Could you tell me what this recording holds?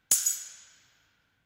Dropping keys on a stairway with huge natural reverb